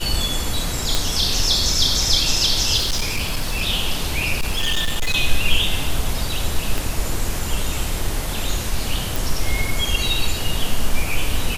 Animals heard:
Black-capped Chickadee, Blackburnian Warbler, Hermit Thrush, Ovenbird, Red-eyed Vireo, Scarlet Tanager